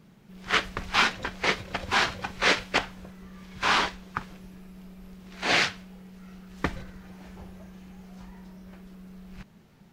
wipe feet on doormat
wiping shoes on a doormat
doormat, foot, mat, welcome, wipe, wiping